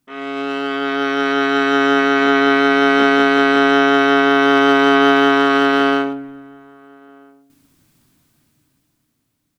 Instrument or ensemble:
viola